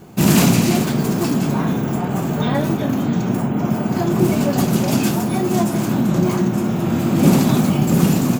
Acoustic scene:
bus